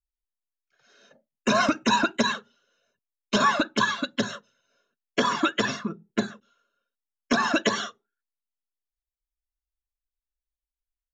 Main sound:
cough